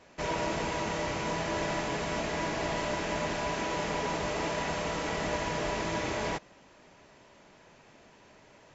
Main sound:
fan